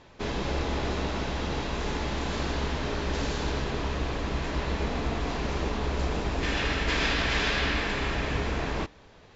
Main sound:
fan